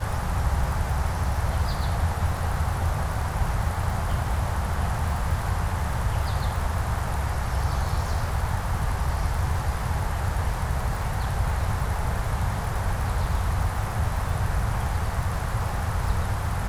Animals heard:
American Goldfinch